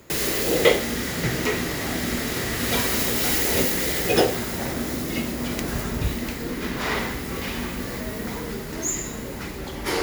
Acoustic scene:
restaurant